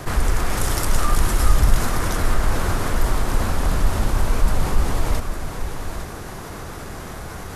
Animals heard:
Common Raven